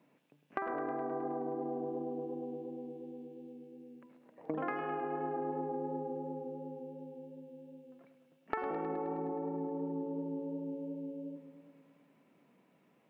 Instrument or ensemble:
electric guitar